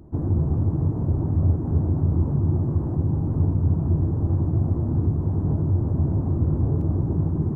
and sound editing.
ambience, ambient, scooba, soundscape, synthetic, underwater, water